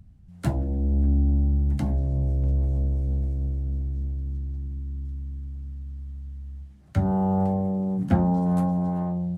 Double bass upright bass - Dark- ambient
Double bass upright bass - dark ambience madness
dark, Double, upright